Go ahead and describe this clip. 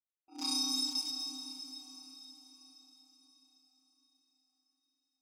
Shimmer sound created by synth